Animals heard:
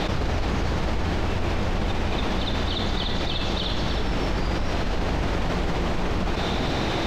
Black-throated Green Warbler, Ovenbird